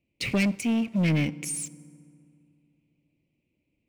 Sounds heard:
female speech and woman speaking, speech, human voice